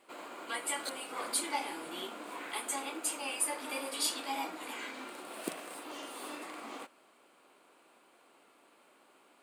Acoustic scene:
subway